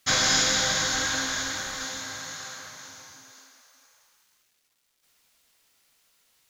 Hit/stab soundeffect for theatre and film. Made using Cubase Pro.
fx, punch, stab